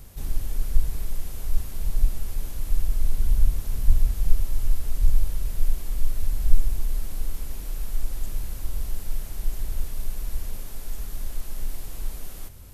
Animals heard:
White-crowned Sparrow